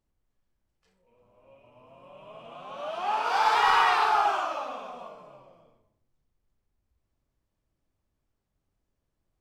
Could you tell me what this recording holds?
Men screaming
Recorded with a Zoom H2 in an auditorium with low reverberation.
A class of approx. 30 - 40 young men using their voice. Starting softly then slowly gaining power and after the climax decreasing their volume again.
screaming, group, voice, men